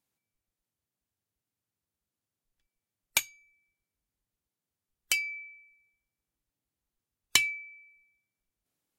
Sword Simulations
A stereo recording of a sheathed carbon steel pruning saw that sounds a bit like a sword. Sheathing and unsheathing to begin with then stroking and hitting with a file. Rode NT-4 > Fel battery pre-amp > Zoom H2 line-in.
blade, ching, cinematic, knife, metallic, scabbard, scrape, sheath, silky, steel, stereo, sword, ting, xy